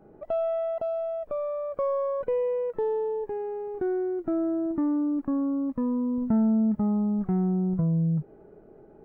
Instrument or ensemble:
electric guitar